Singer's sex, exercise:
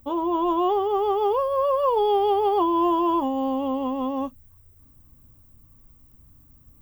female, arpeggios